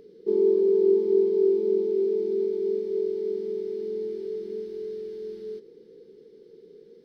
A simple fade in using my volume knob.
Gear used:
Vox Tonelab SE, Ibanez UV777 packed with Seymour Duncan SH, Tascam DR-05.
clean, compressor, delay, dr-05, duncan, electric, F, guitar, harmonics, ibanez, Lydian, reverb, scale, se, seymour, sh, tascam, tonelab, uv777, vox